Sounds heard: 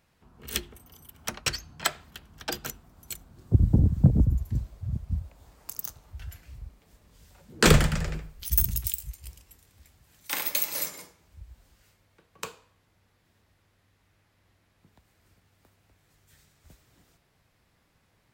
door open close, keychain, light switch